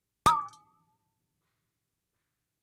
samples in this pack are "percussion"-hits i recorded in a free session, recorded with the built-in mic of the powerbook
boing, bottle, metal, noise, ping, pong, water